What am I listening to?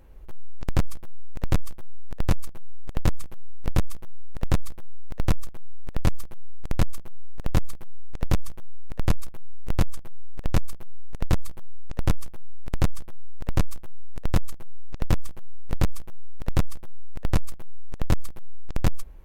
Worlds Most Annoying Noise
This happened when I pulled the mic out of the computer in audacity, this will loop.